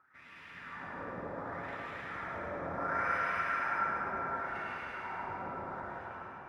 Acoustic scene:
car